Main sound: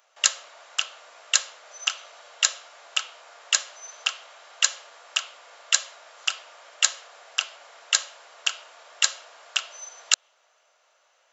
valve